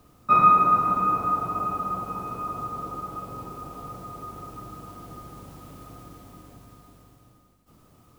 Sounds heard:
piano, keyboard (musical), musical instrument, music